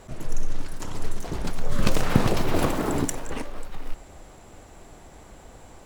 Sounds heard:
livestock and farm animals and working animals, animal